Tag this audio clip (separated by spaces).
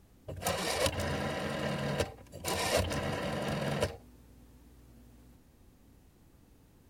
numbers continuum-4 sound-museum electronic call